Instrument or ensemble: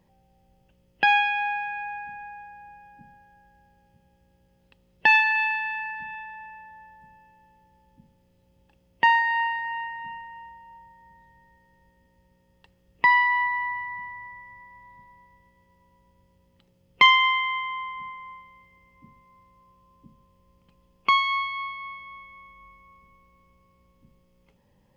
electric guitar